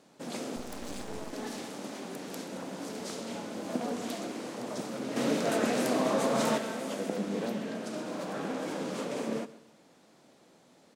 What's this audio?
ambiance inside a large church, with talk (in Spanish), feet dragging, murmurs, reverberation. Recorded at the Cordoba (S Spain) cathedral with PCM M10 recorder internal mics